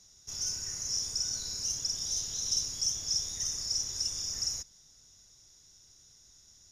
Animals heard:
Dusky-capped Greenlet, Fasciated Antshrike, Piratic Flycatcher